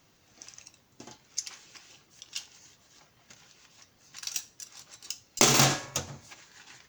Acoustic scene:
kitchen